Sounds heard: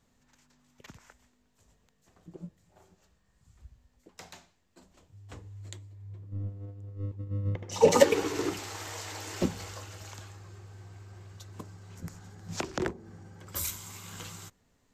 light switch, running water, toilet flushing